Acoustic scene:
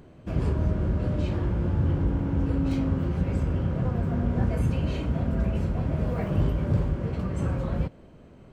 subway